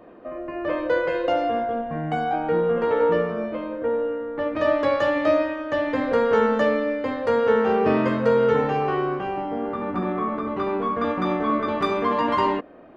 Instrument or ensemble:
solo piano